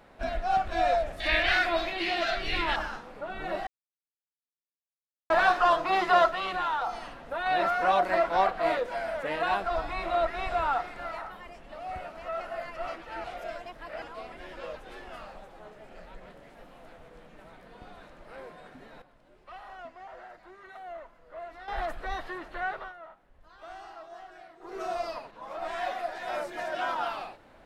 Manifestació PAH: 'vamos de culo'
So enregistrat a la manifestació pel dret a l'habitatge a València, convocada per la Plataforma d'Afectades per les Hipotèques.